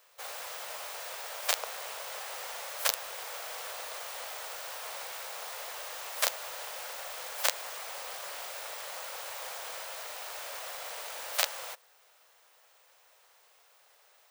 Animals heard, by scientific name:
Poecilimon macedonicus